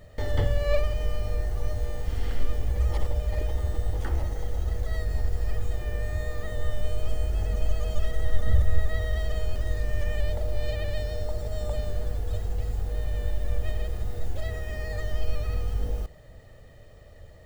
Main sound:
mosquito